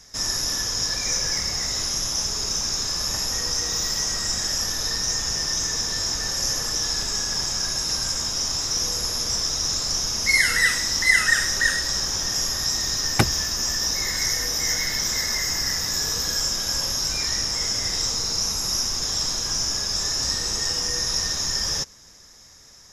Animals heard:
Buff-throated Woodcreeper, unidentified bird